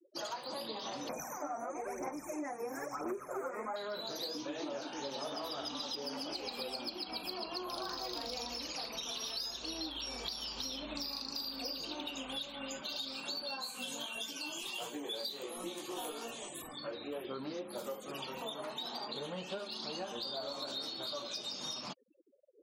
ambient of petshop, with canaries and people talk. Binaural recording done with OKM in-ear mics. Unprocessed / ambiente en tienda de animales, con gente hablando y canarios cantando